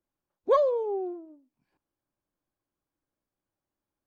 Whohoo vocal scream mario